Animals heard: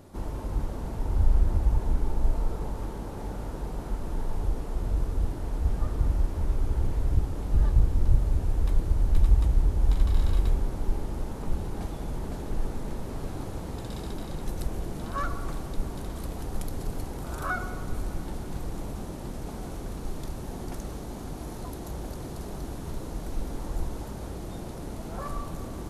Canada Goose